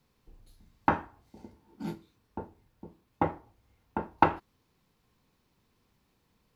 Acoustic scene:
kitchen